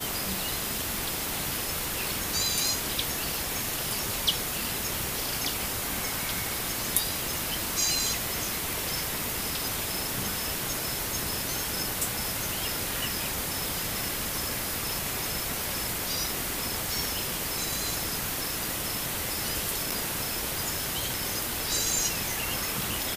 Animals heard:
Gray-backed Camaroptera